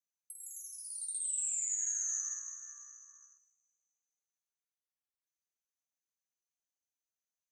Bar Chimes V6 - Aluminium 8mm - wind
Recording of chimes by request for Karlhungus
Microphones:
Beyerdynamic M58
Clock Audio C 009E-RF
Focusrite Scarllet 2i2 interface
Audacity
bar, bell, chime, chiming, glissando, metal, orchestral, ring, wind-chimes, windchimes